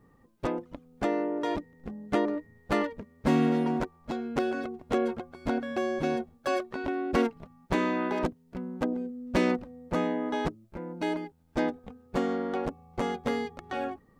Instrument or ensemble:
acoustic guitar